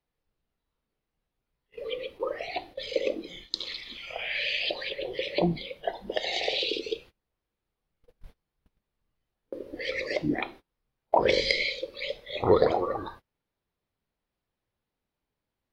I recorded myself gurgling on some refreshing cold water, then I edited it with some distortion and low-pass filters.
This is actually 10 different gurgle sounds. You may use any combination freely. Credit to me is optional.